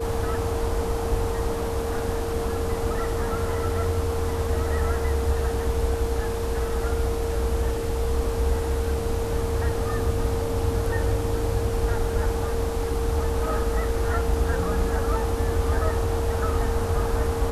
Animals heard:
Canada Goose